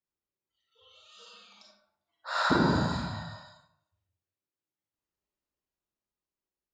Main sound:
sigh